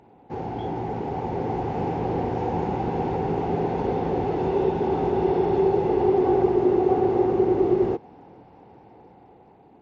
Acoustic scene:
subway